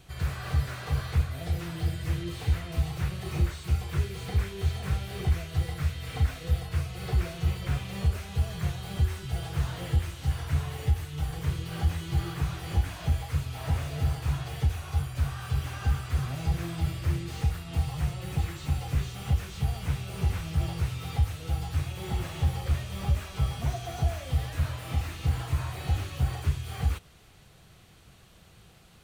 kirtan song 08.09.2018 19.13
this recording was made in moscow at one of the Krishna services, on the day when Chaitanya Chandra Charan Das one of the teachers came